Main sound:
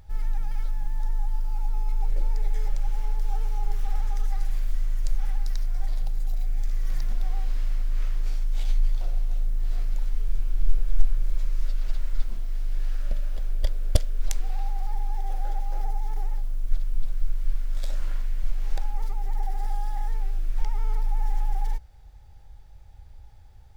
mosquito